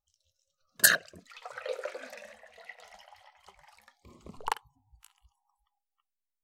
Pouring a beer from the tap! It's a Schwarzbier, if you were wondering.